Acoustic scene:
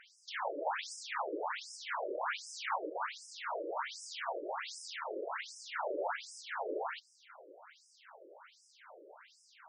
street